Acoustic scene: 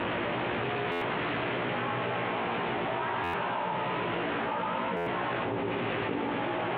cafe